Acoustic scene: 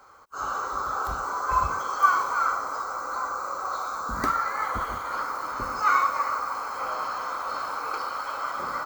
park